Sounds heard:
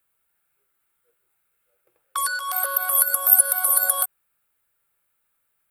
phone ringing